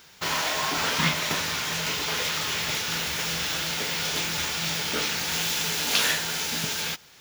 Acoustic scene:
restroom